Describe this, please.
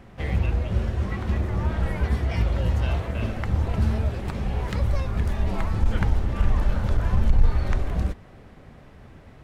local passersby were recorded with rode stereo condenser
festival, grand, michigan, rapids